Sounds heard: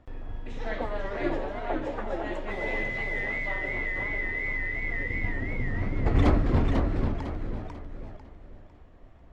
subway and metro and underground, rail transport, vehicle